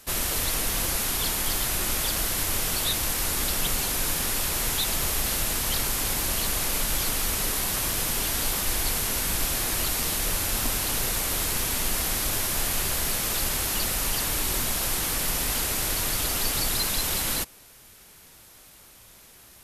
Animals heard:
Hawaii Amakihi, House Finch